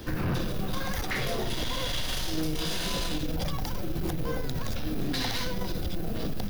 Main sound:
mosquito